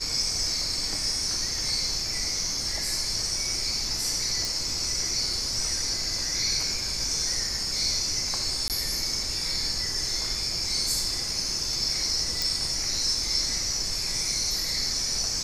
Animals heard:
Ringed Woodpecker, unidentified bird